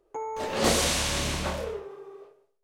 sas ouverture
airlock, machine, open, science-fiction, sci-fi